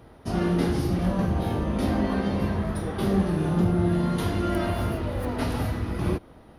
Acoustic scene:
crowded indoor